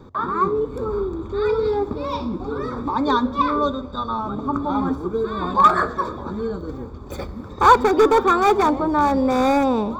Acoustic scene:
park